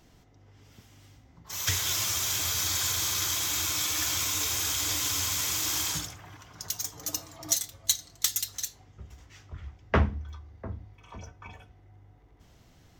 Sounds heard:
cutlery dishes, running water, wardrobe drawer open close